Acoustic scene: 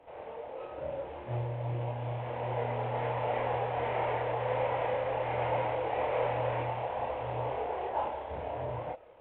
restroom